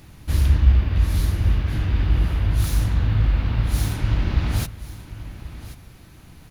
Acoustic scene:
residential area